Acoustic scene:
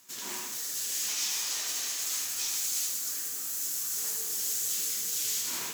restroom